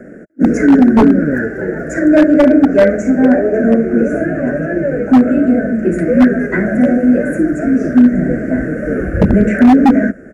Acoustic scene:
subway station